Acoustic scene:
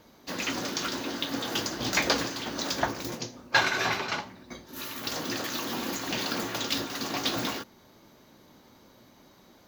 kitchen